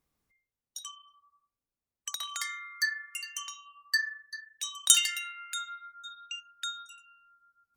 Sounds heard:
wind chime, chime, bell